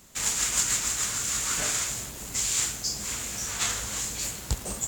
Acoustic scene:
restroom